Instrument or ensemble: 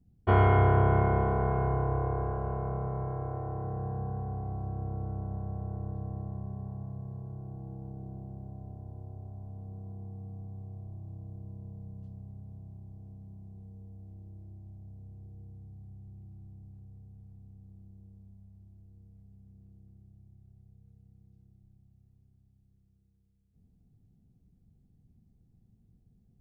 grand piano